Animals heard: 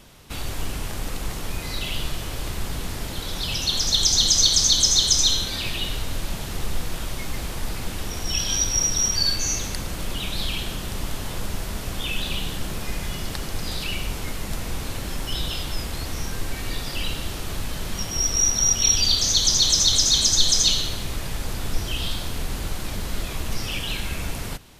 Black-throated Green Warbler, Ovenbird, Red-eyed Vireo, Wood Thrush